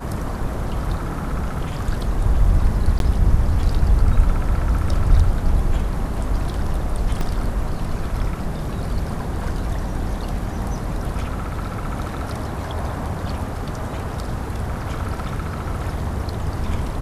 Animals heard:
Downy Woodpecker